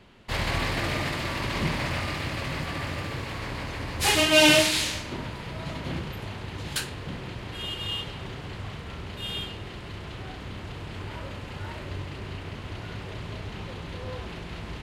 Truck stop2
A truck pulls out of a truck stop at a steel mill after leaving the weighbridge.
This truck also moves from right to left.
Sound professionals SP-TFB2s into Zoom H4N Pro.
drive, stop, noise, passing-by, stopping, car, engine, truck